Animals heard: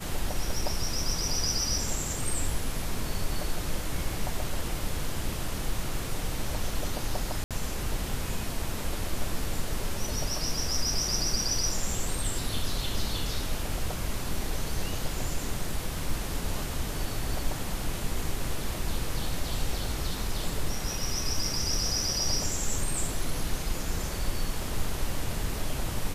Black-throated Green Warbler, Blackburnian Warbler, Ovenbird